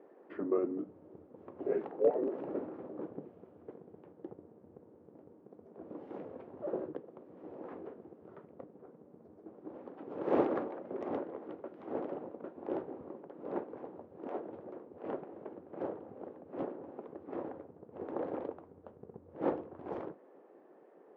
a plastic sheet being bent repeatedly but with some high frequencies eliminated